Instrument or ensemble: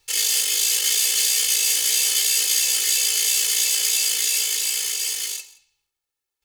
ratchet